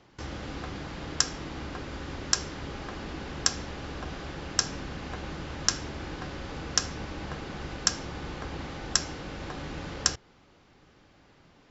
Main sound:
valve